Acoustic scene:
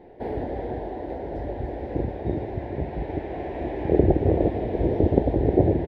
street